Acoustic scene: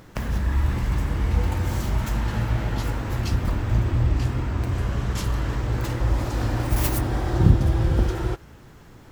elevator